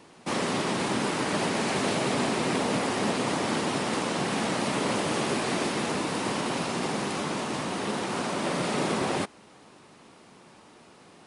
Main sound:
waves